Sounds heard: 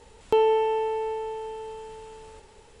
piano, keyboard (musical), musical instrument, music